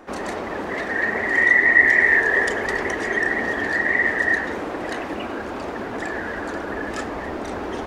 Recorded in Watchet harbour in Somerset, UK, a few hours before a huge storm hit the little town. The wind is whistling through the rigging on the masts of the boats in the harbour, producing an eerie whine. Recorded with an Sennheiser ME-66. Mono.